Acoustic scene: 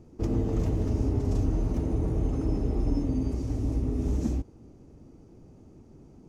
bus